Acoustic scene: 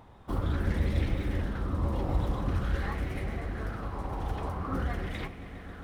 bus